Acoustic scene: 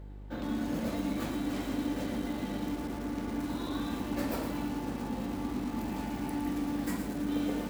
cafe